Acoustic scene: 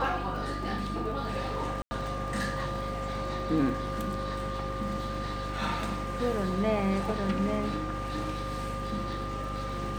crowded indoor